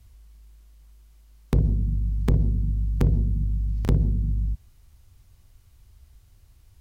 Wanted a drum with deep and soft vibrations, even with long tail and a clean spectra. I designed a small numbers and selected this one. It's on the spot. The cheap microphone I use may not register the wide and clean sound.
made, home, drum